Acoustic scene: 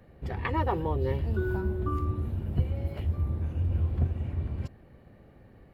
car